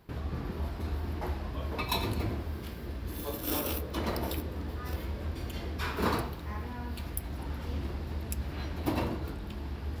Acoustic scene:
restaurant